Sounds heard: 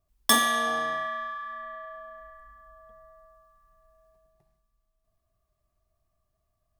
bell